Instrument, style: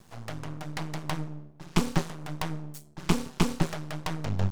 drum kit, neworleans